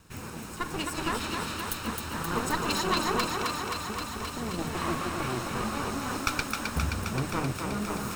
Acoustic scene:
restaurant